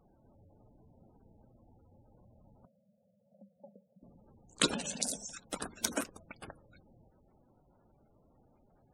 Vomit, puking wet corn rice into garbage trash can
Vomiting, puking wet corn or rice into garbage can